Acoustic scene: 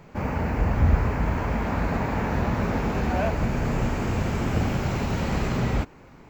street